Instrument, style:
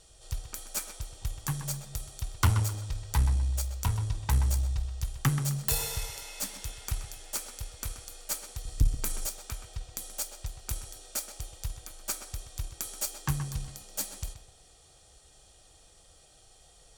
drum kit, latin